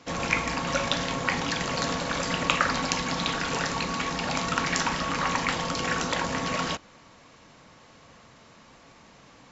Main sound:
pump